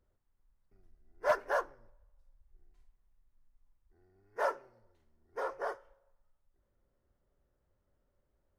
Barking Dog 2
Barking, Hound, Bark, Field-Recording, Dog, Night